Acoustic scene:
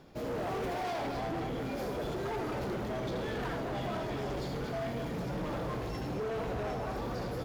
crowded indoor